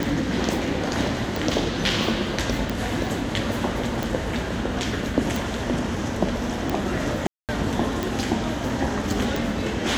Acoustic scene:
crowded indoor